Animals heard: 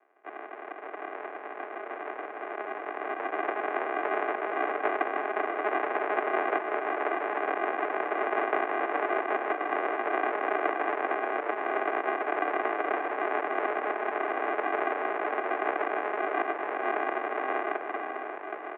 Mariqua Sunbird, Red-faced Crombec